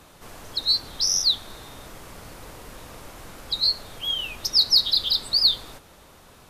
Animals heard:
Fox Sparrow